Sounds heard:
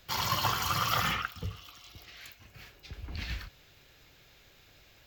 footsteps, running water